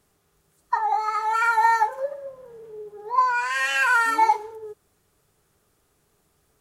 Two cats scream and fight outside my window on the street